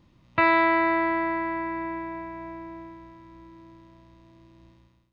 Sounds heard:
electric guitar, guitar, plucked string instrument, musical instrument, music